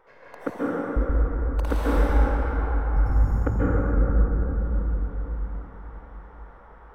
Third sound in this series for dare 37:
Still at 120 BPM and should work well if used together with the first 2 sounds in this pack to build more complext rhythms / sequences.
Created from modified versions of the following sounds:
I find it actually amazing that so much sound variety has been created from such simple and short sounds.
Some of the sounds in this loop use a high amount of reverb provided by the free VST effect Glaceverb by Dasample.